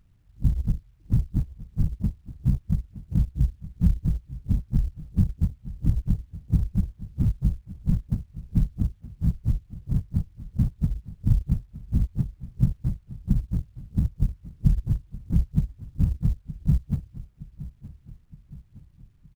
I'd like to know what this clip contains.
Heart beat.Pounding.Blood flows in the veins(6lrs)
The sound of an intensely pulsating heart muscle or heart. With concomitant blood pressure murmur. Created artificially. Hope this will be helpful to you. Enjoy it!
I ask you, if possible, to help this wonderful site (not me) stay afloat and develop further.
cinematic, stress, video, rhythm, pump, scary, thriller, dramatic, fear, blood, thump, contractions, afraid, heart-beat, pulse, noise, regular, horror, pumping, heart